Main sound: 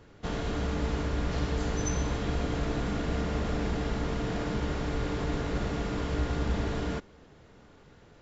fan